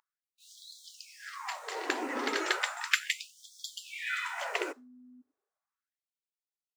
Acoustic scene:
park